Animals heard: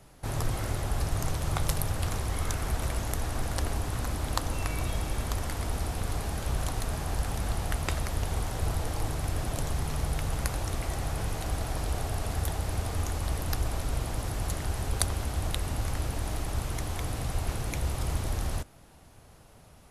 Wood Thrush